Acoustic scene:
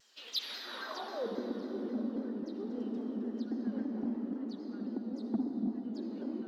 park